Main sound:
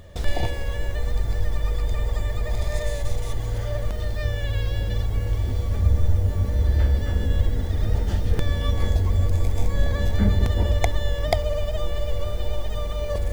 mosquito